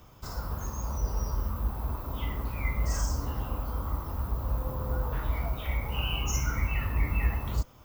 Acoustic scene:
park